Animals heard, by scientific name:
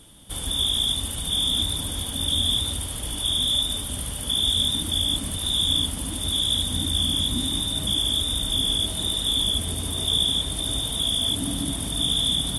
Oecanthus pellucens